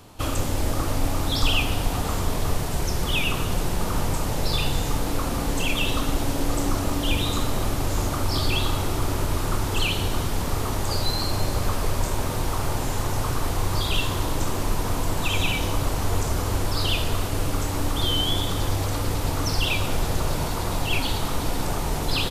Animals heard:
Eastern Wood pewee, Red-eyed Vireo, Unknown Mammal